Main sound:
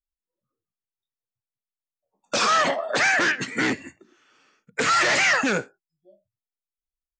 cough